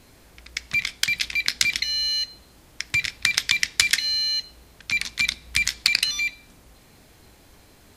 KEYPAD FAIL/OK
Attempts to enter the correct code into a door security keypad in a public building.
KEYPAD, DOOR, ERROR, SECURITY, CODE